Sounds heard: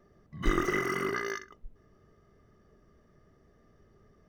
burping and eructation